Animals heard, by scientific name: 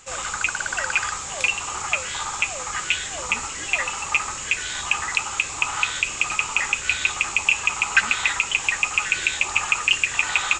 Boana prasina, Physalaemus cuvieri, Sphaenorhynchus surdus